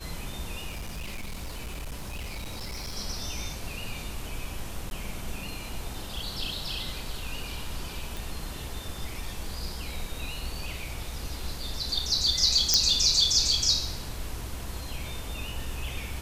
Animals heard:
American Robin, Black-capped Chickadee, Black-throated Blue Warbler, Chestnut-sided Warbler, Eastern Wood pewee, Mourning Warbler, Ovenbird